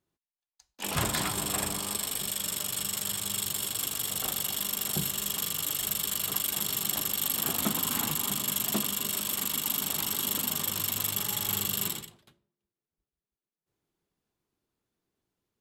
Electronic Gate Open 03
start, motor, machine, engine, gate